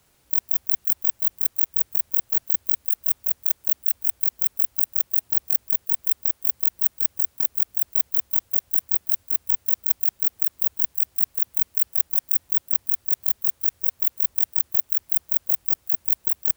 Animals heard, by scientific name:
Metrioptera brachyptera